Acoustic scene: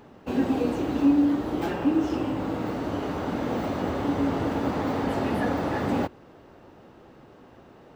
subway station